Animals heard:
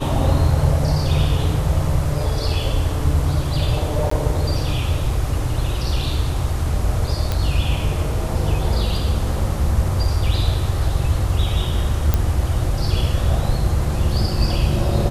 Red-eyed Vireo